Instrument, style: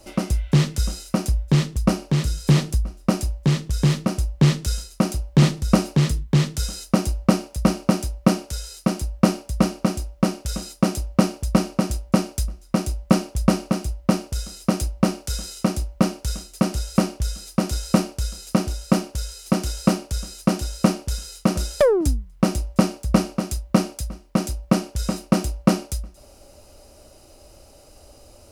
drum kit, afrocuban